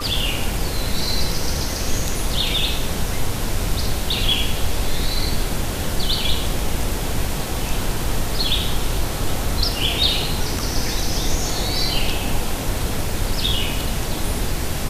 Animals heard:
Black-throated Blue Warbler, Hermit Thrush, Red-eyed Vireo